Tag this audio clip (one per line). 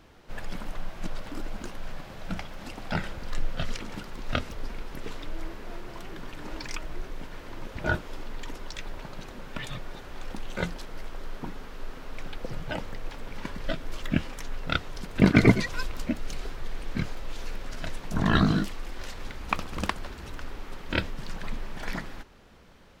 mud
iruya
squeal
argentina
bubbles
grunt
pee
salta
field-recording
pig